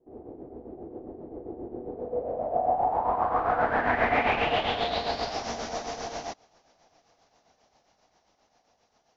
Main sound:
fan